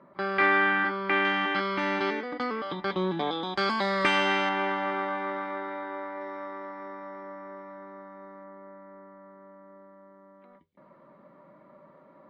Guitar Riff 2
Electric guitar riff played with a Tom Anderson guitar.